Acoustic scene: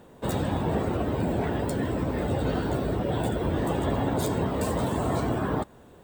residential area